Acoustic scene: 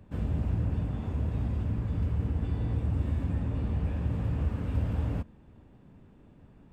bus